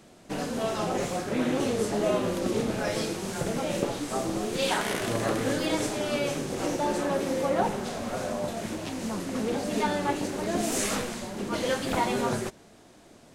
murmurs of people at a painting exhibition. Recorded inside the Thyssen Musem, Madrid. Olympus LS10 internal mics
voice, ambiance, museum, field-recording